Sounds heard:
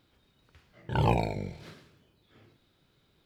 livestock and farm animals and working animals, animal